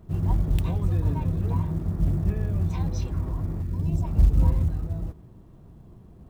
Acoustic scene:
car